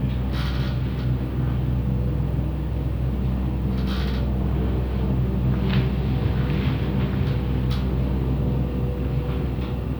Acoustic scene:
elevator